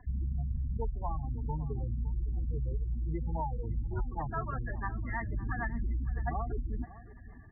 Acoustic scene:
car